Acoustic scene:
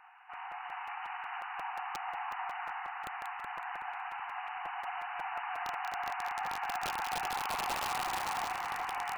street